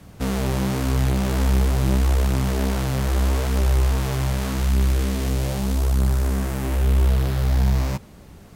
Mag Reese Bass 2
Another 8-second reese bass I made using a synthesizer and various effects. It is in the note of C.
bass, dnb, dubstep, hoover, low, production, reece, reese, stab, synth, techno